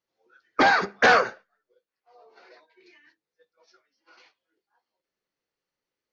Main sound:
cough